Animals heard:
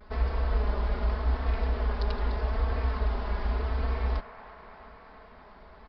Mallard